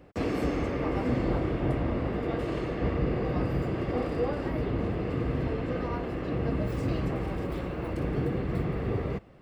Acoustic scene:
subway